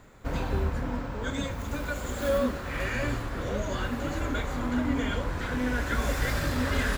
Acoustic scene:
bus